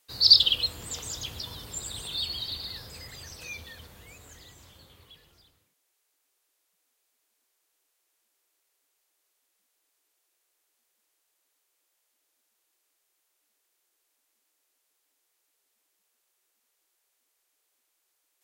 amb - outdoor nature birds
ambiance, ambience, birds, field-recording, galiza, nature